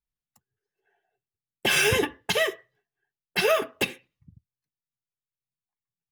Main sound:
cough